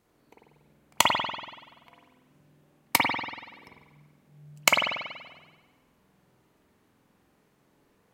light switch plastic bathroom on off button push clicks1
button, push, light, bathroom, switch, clicks, plastic, off